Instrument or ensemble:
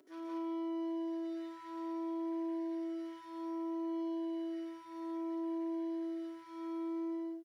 tenor saxophone